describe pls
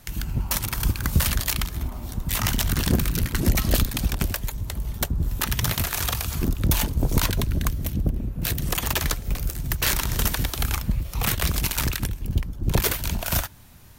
Walking on ice on Chicago sidewalk.